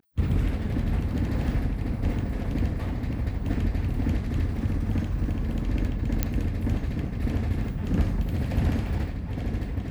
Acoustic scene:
bus